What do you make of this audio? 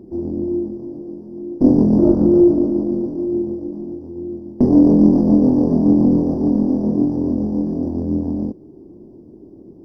Typical underwater atmosphere. This is a synthetic sound created and layered with several synthesizers.
cinematic, clumsy, cold, dark, deep, impending, metallic, muted, resonant, roar, roaring, slow, submarine, under-water, underwater, water